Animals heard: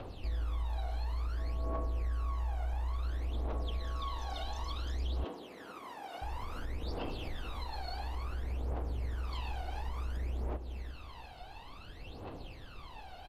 Black-throated Blue Warbler, Eastern Wood pewee, Ovenbird, Red-eyed Vireo